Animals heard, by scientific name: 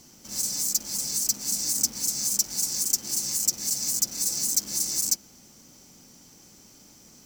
Chorthippus apricarius